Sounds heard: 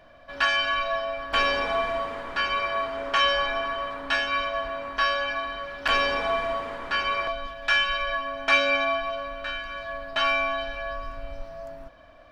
church bell, bell